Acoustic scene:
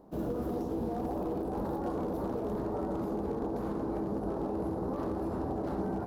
crowded indoor